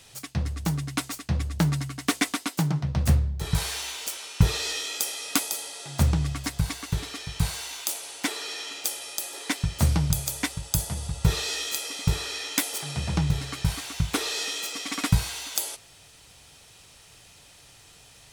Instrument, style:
drum kit, jazz